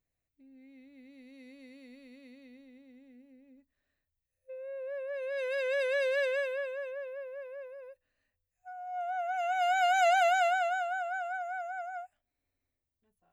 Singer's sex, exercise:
female, long tones